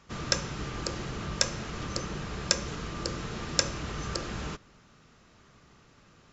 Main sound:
valve